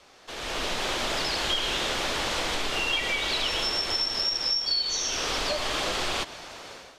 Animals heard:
Black-throated Green Warbler, Blue-headed Vireo, Wood Thrush